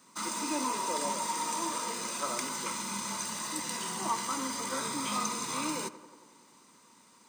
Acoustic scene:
restaurant